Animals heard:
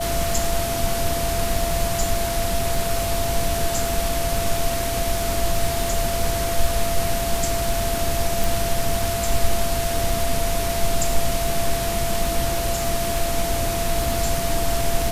Eastern Chipmunk